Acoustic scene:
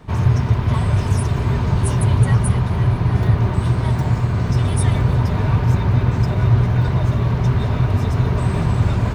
car